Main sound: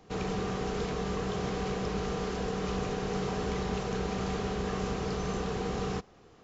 pump